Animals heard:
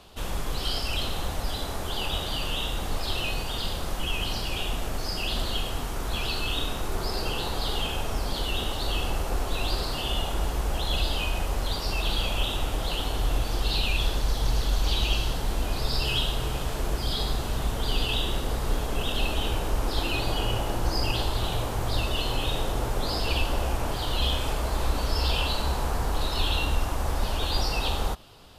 Ovenbird, Red-eyed Vireo